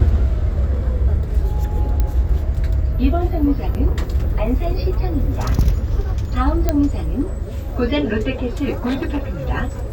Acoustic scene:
bus